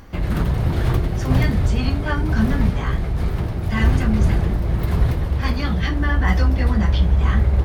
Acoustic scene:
bus